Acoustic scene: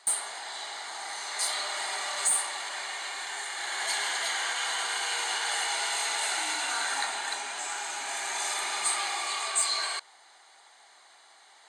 subway